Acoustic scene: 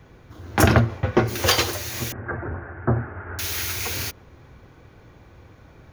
kitchen